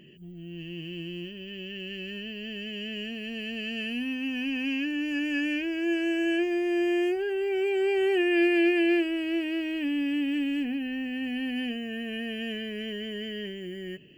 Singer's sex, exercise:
male, scales